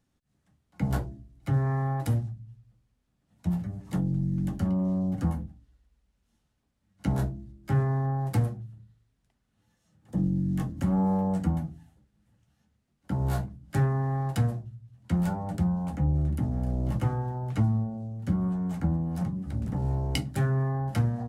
Double bass stab improvisation